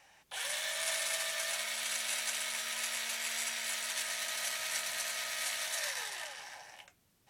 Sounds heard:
engine, drill, power tool, tools